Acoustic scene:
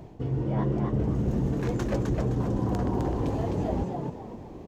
subway